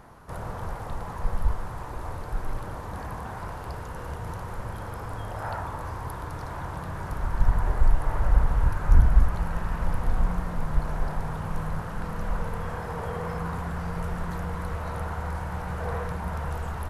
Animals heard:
Song Sparrow